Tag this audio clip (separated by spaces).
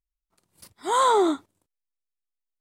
Asombro ohhh waooo